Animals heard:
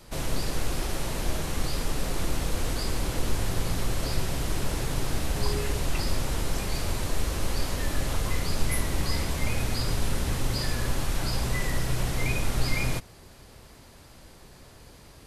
White-tipped Dove, Yellow-backed Oriole